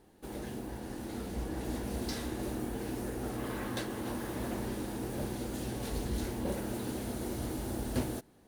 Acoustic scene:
cafe